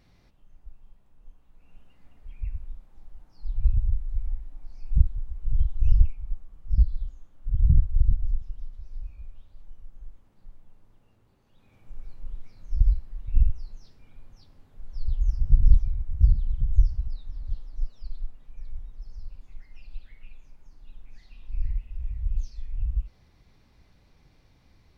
Suburban garden ambience in the summer